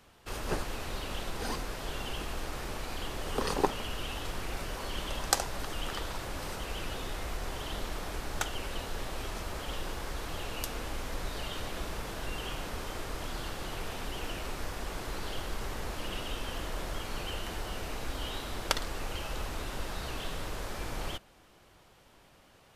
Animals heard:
Red-eyed Vireo